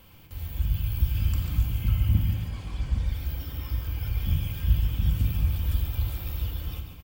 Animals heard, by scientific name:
Roeseliana roeselii